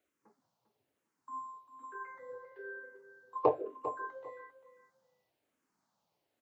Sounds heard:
phone ringing